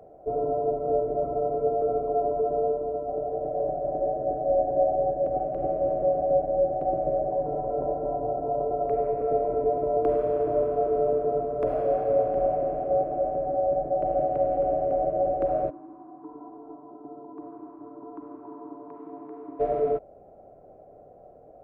a dark Melodie/sphere ambient stuff made with synth, processed etc.
ambient, dark, loop